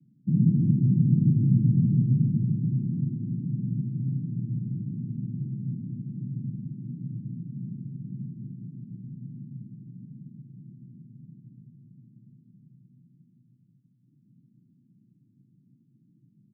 low revers reverbs
low, noise